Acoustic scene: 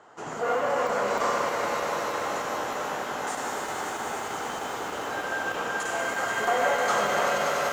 subway station